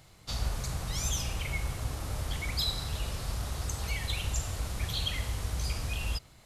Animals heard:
Gray Catbird, Red-eyed Vireo